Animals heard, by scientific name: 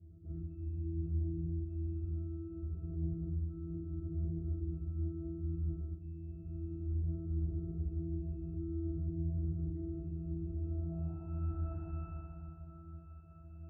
Boana bischoffi, Sphaenorhynchus surdus